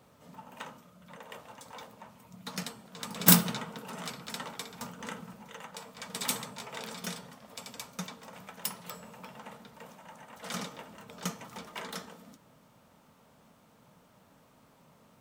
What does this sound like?
Shopping cart - carriage, medium speed
Shopping cart basket being pushed at medium speed